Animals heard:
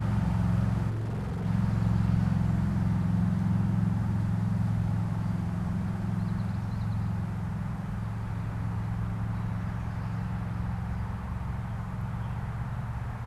Common Yellowthroat